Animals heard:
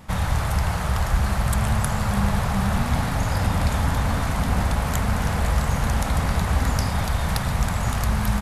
Black-capped Chickadee